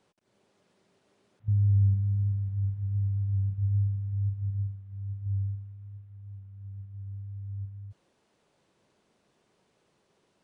Created by recording my humming and lowering the pitch on Audacity. Can be used for ambience.